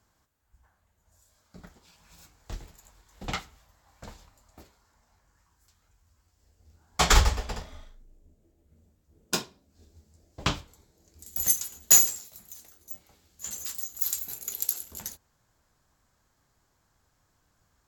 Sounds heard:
door open close, footsteps, keychain, light switch